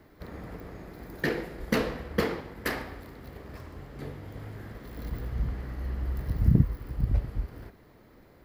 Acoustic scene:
residential area